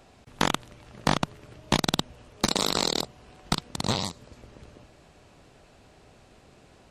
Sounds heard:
fart